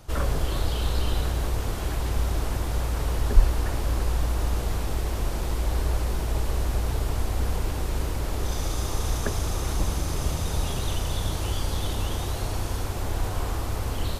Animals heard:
Eastern Wood pewee, Mourning Warbler, Red Squirrel, Scarlet Tanager